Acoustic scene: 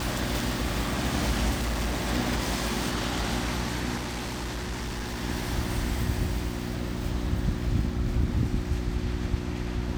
street